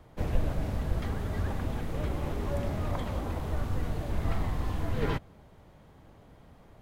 Quarter Horse race 1-2
This is the sound of horses walking by at Arapahoe Park in Colorado. It hasn't started raining yet so in this recording the track was listed as fast. The crowd sounds are relatively quiet.
horse-racing, track, horse-race, race, horse, racing, crowd, announcer, fast